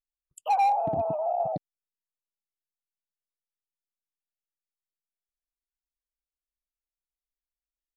huhu huhu huhu hu